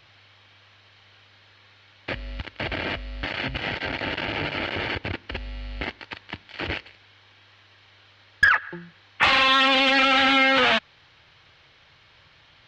A little scene. Listen! Done in Reason. Starts with some of the footsteps of Streety´s sister.